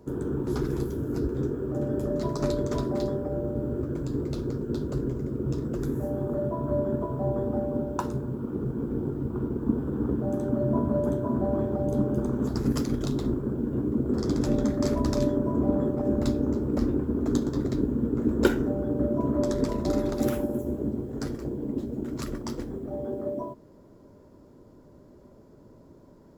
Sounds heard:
coffee machine, keyboard typing, phone ringing